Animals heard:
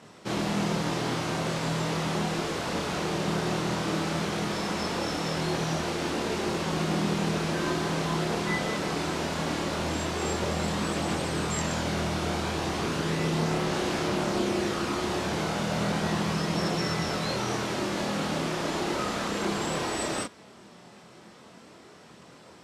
Black-throated Green Warbler, Golden-crowned Kinglet